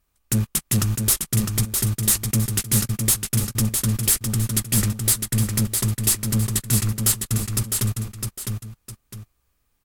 Beatboxing recorded with a cheap webmic in Ableton Live and edited with Audacity.
The webmic was so noisy and was picking up he sounds from the laptop fan that I decided to use a noise gate.
This sounds more like a pop beat than a dance beat, but anyway... The idea was to beatbox, no one said it had to be dance beats.